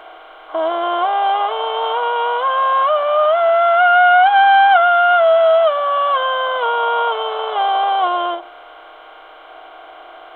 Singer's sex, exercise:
female, scales